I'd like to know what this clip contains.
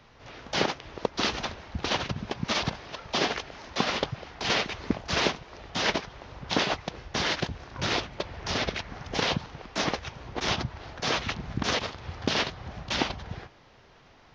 Walking in snow P1060897
Walking through slowly thawing snow